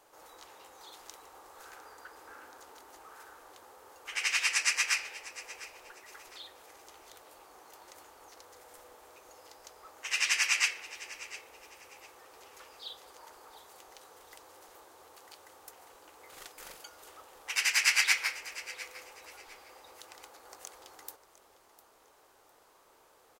A Magpie around the birdfieding in the winter.
Mikrophones 2 OM1(line-audio)
Wind protect Röde WS8